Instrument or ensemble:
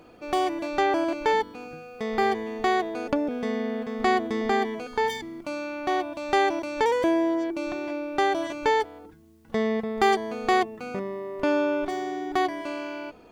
acoustic guitar